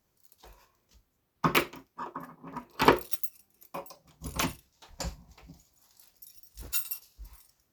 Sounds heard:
door open close, keychain